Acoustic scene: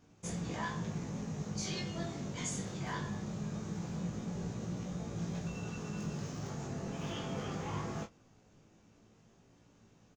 subway